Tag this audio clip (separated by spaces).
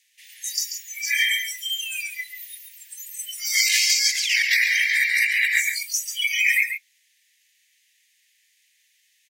scary ambience